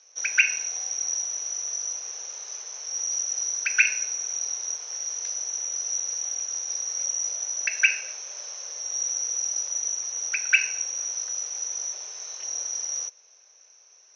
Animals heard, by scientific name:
Leptodactylus podicipinus